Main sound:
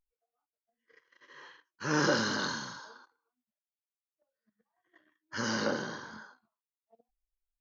sigh